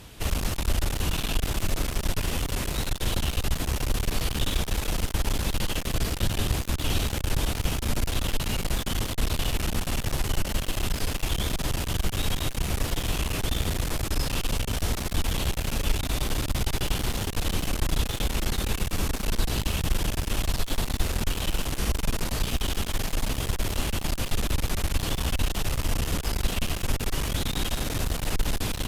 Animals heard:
Red-eyed Vireo